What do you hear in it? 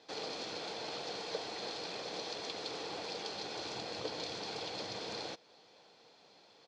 LOUD - Dual Mic'd - Heavy Rain from Grimbergen with Possible Thunder
A heavy downpour in Grimbergen, Belgium. There may be some thunder in there..
Heavy-Rain, Rain-Storm, Natural, Ambient, Thunder, Rain, Rainstorm, Nature, Loud, Heavy, Belgium, Grimbergen, Ambience, Storm